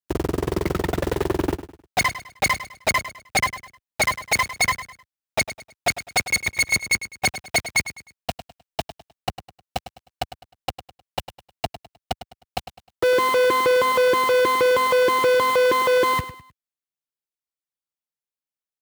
sounds of braille'n speak
Braille'n speak is a notetaker for blind people with Braille input and speech output. Besides speech, it is also generating some sounds. Recording contains sounds from game called "Bongo", clicking during searching the text, beeping when user skips the line or the paragraph, stopwatch alarm, wake up alarm and some hour announcement gongs. Recorded via Line in, exported to mono, because the original output was only in one channel. The development of this product was discontinued.
wake-up, history, stopwatch, braillen-speak, noise, alarm, blind, notetaker, generated, click